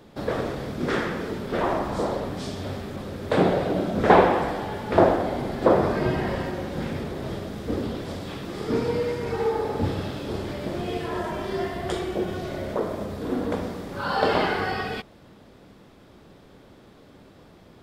Brusio femminile mono
excellent environment for women's post-production buzz